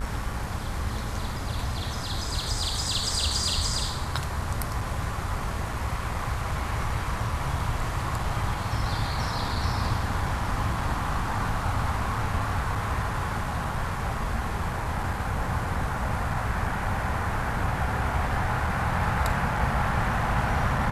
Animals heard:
Common Yellowthroat, Ovenbird